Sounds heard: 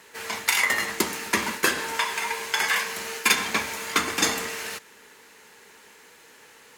cutlery dishes, vacuum cleaner